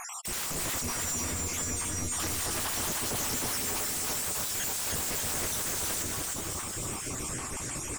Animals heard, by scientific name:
Neotibicen canicularis